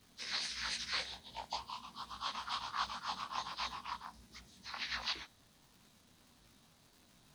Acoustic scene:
restroom